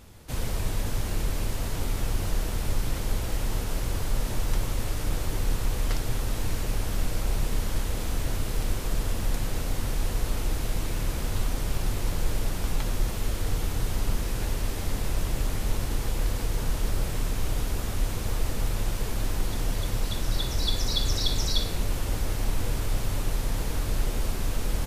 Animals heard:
Ovenbird